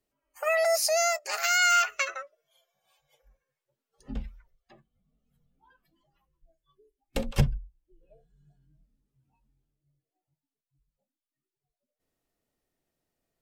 This is the sound a small cartoon cartoon character would make when being exjected, shot into space or on a fun ride.
pitched, wee, high, cartoon, we, weeeeee, excited